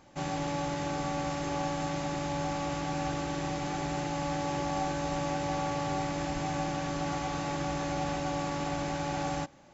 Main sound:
fan